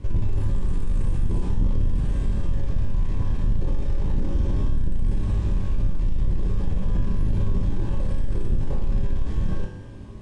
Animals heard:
Black-throated Green Warbler, Ovenbird, Swamp Sparrow